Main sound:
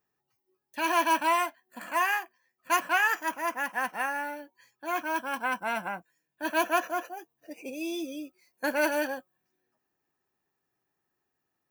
laughter